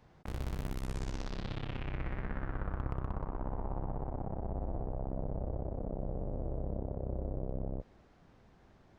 Mopho Dave Smith Instruments Basic Wave Sample - MOPHO C1